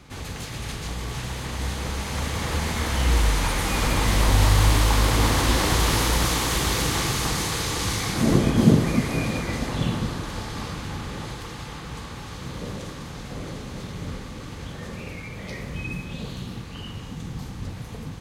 Stereo Street Soundscape + Rain After Storm
Recorded from my apartment, second floor. This is what followed the thunderstorm. A bit of rain, some typical street sounds...
bikes, ambience, rainstorm, nature, thunder, rain, field-recording, lightning, thunder-storm, city, rumble, weather, town